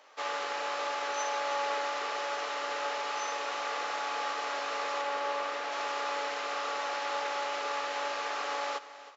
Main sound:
fan